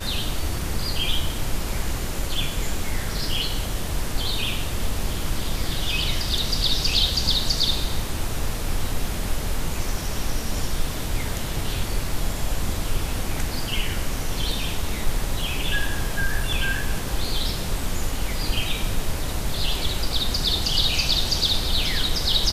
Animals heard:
Black-capped Chickadee, Blue Jay, Ovenbird, Red-eyed Vireo